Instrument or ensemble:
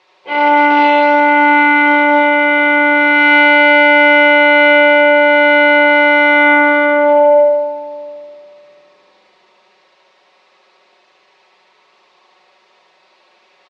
viola